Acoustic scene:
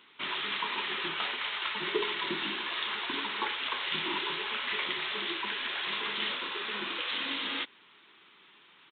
restroom